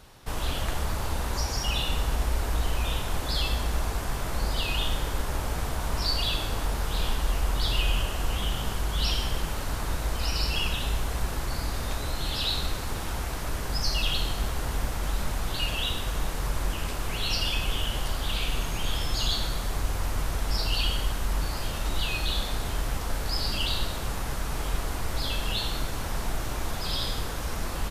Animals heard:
Black-throated Green Warbler, Eastern Wood pewee, Red-eyed Vireo, Scarlet Tanager